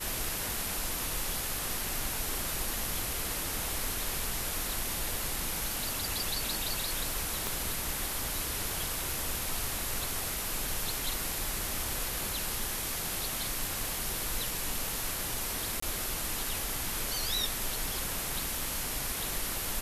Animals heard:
Hawaii Amakihi, House Finch